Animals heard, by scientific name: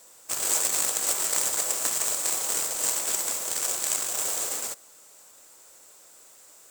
Platycleis albopunctata